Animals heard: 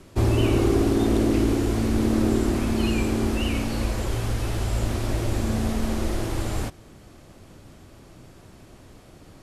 American Robin